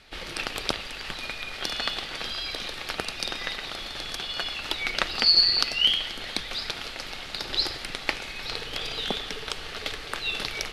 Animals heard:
Apapane, Iiwi